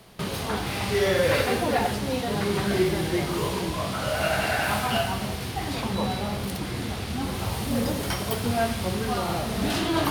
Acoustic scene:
restaurant